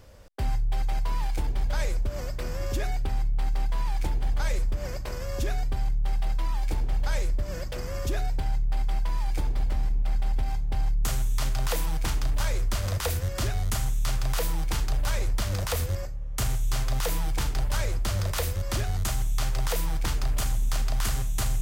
Hip-hop 165 bpm
This track was made in FL studio DAW, hopefull, rythmical, punping music with some voice chants. It will be good for some comedy episodes, winning fragmrnts.
165, bpm, Hip-hop, loop, pumping, track